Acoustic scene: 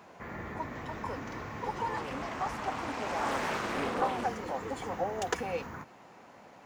car